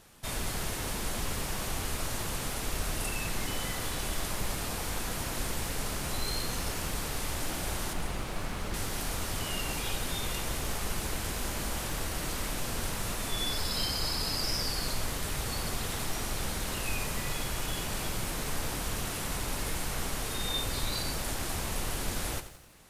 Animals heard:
Hermit Thrush, Orange-crowned Warbler